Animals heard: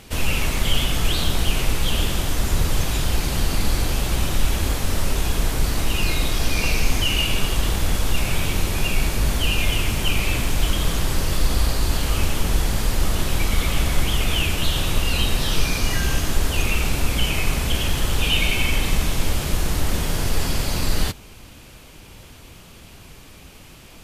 American Crow, American Robin, Black-throated Blue Warbler, Blackburnian Warbler, Pine Warbler, Scarlet Tanager, Veery, Wood Thrush